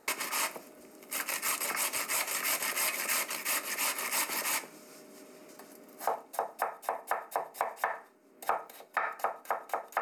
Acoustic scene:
kitchen